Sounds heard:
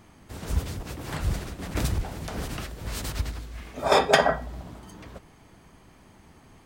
cutlery dishes, footsteps